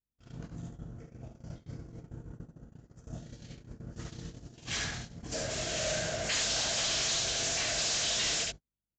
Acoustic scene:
restroom